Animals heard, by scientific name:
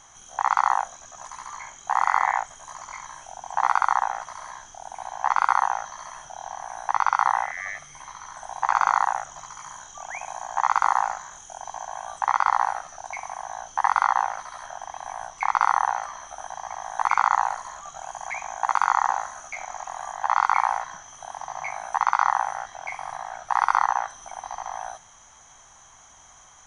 Leptodactylus fuscus, Phyllomedusa sauvagii, Pithecopus azureus